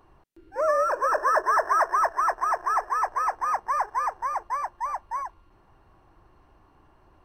laughing blackbird
Short parts cut out of a blackbird song, played with 15 to 25% of the original speed leading to an amazing effect.